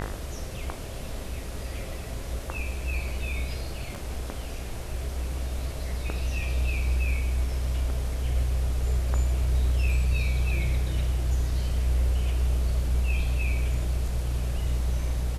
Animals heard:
Eastern Kingbird, Tufted Titmouse